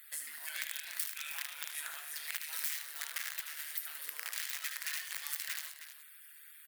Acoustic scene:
restaurant